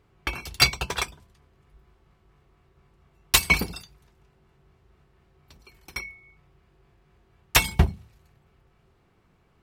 dropping a glass wine bottle in a bottle bin
crack, glass, shatter, smash